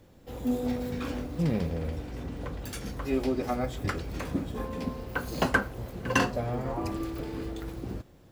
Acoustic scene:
restaurant